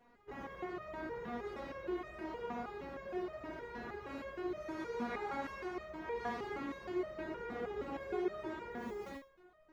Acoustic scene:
restaurant